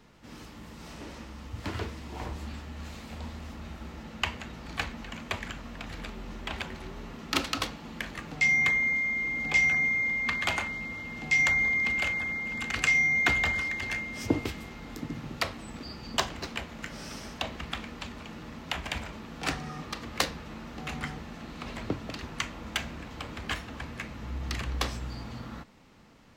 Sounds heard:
keyboard typing, phone ringing